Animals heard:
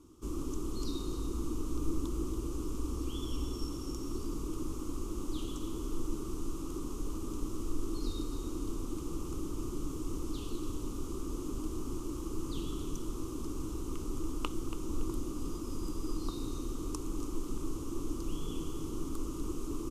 Black-throated Green Warbler, Blue-headed Vireo